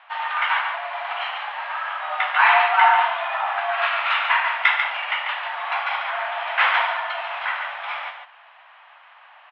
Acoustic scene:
restaurant